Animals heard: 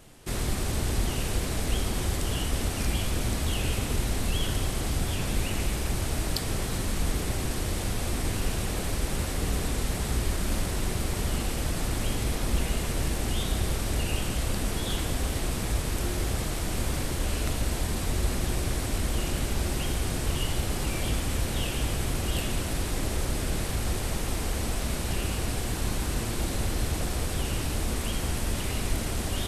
Scarlet Tanager